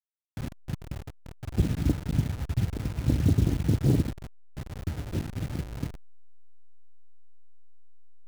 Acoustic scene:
residential area